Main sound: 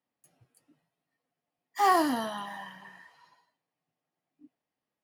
sigh